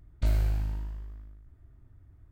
02 Eqx Beezlfs G#1
Mapped multisample patch created with synthesizer Equinox.
multi, sample, synth